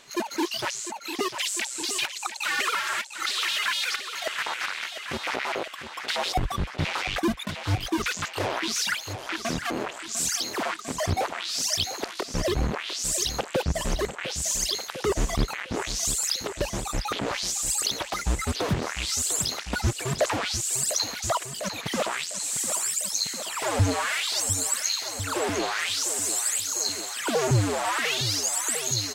blake pad 2-97
This is part of a series of experimental synthesized tracks I created using a Korg Kaoss Pad. Performed and recorded in a single, real-time situation and presented here with no added post-production.
The KAOSS PAD lets you control the effect entirely from the touch-pad in realtime. Different effect parameters are assigned to the X-axis and Y-axis of the touch-pad and can be controlled simultaneously, meaning that you can vary the delay time and the feedback at the same time, or simultaneously change the cutoff and resonance of a filter. This means that complex effect operations that otherwise would require two hands on a conventional knob-based controller can be performed easily and intuitively with just one hand. It’s also easy to apply complex effects by rubbing or tapping the pad with your fingertip as though you were playing a musical instrument.
electronics, space